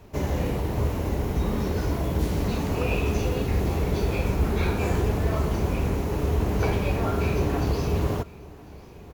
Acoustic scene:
subway station